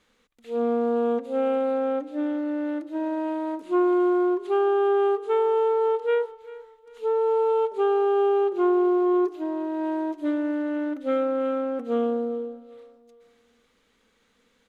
Sax Alto - A# Major
Part of the Good-sounds dataset of monophonic instrumental sounds.
instrument::sax_alto
note::A#
good-sounds-id::6805
mode::major
alto, AsharpMajor, good-sounds, neumann-U87, sax, scale